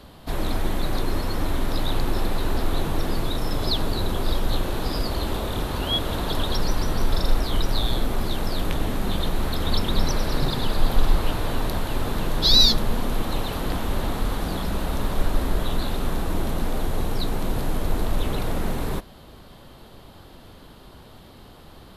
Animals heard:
Eurasian Skylark, Hawaii Amakihi